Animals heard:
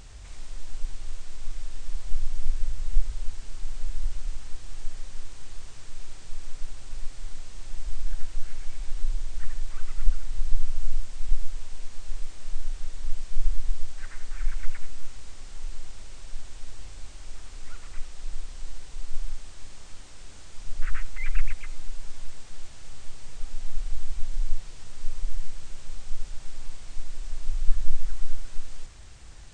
Band-rumped Storm-Petrel